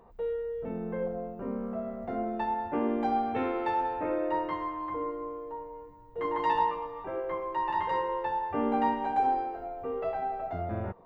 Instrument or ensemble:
solo piano